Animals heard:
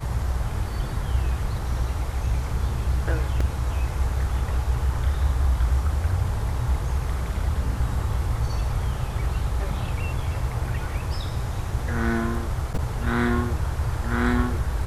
Gray Catbird